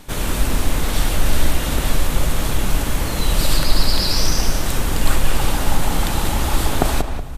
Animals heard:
Black-throated Blue Warbler